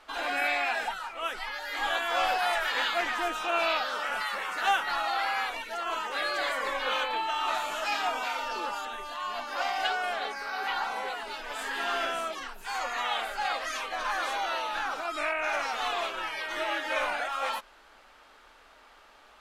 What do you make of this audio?
Crowd/Mob/Riot Noise (Voices Only) - 14 people, 2 minutes HENRY VI
A two minute section of angry mob/riot noise for a production of Henry VI Part 1, performed by Italia Conti 2nd year students in the Italia Conti sound studio.
Stereo pair recording of 14 voices (fairly even mixture of male/female) for 2 minutes, featuring shouting, grumbling, and general riot noise - with some specific references to the play (e.g. "Gloucester").
Raw, as recorded.
Don't mind where used, but would appreciate a comment as I'd be greatly interested as to what you used it for.
voices, chant, crowd, 1, angry, shakespeare, vi, noise, men, people, part, riot, stereo, women, henry, soundscape, mob, rioting, shouting